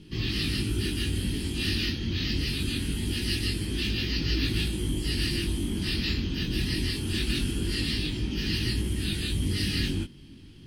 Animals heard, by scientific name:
Pterophylla camellifolia